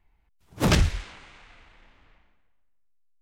Whoosh to HIT 1
Ready to go designed sound.